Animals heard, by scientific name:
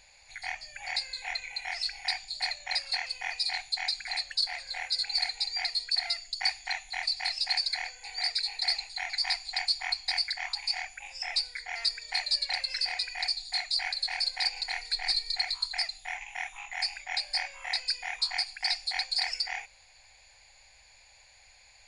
Boana raniceps, Dendropsophus nanus, Leptodactylus podicipinus, Physalaemus albonotatus, Scinax fuscovarius